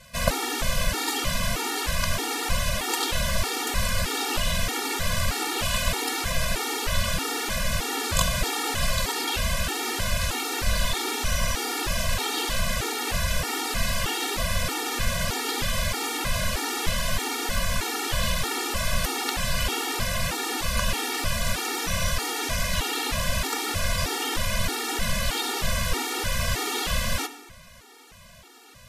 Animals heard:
Black-throated Green Warbler, Red-eyed Vireo